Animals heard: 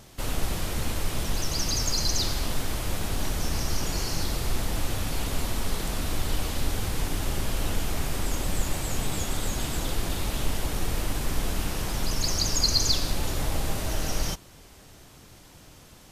Black-and-white Warbler, Chestnut-sided Warbler